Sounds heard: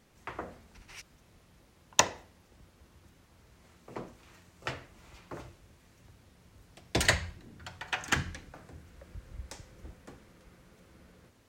door open close, footsteps, light switch